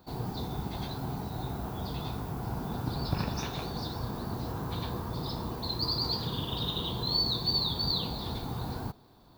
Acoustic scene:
park